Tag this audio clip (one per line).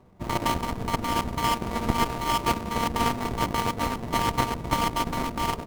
black-metal
code
dark
hell
message
morse
nocturnal
satan
scary